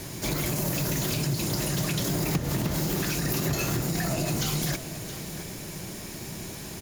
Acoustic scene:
kitchen